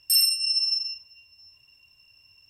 21st chime in Mark Tree with 23 chimes
barchime, chime, marktree